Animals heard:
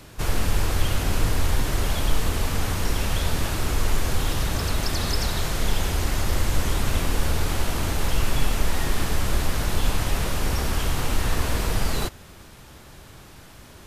Black-throated Blue Warbler, Ovenbird, Red-eyed Vireo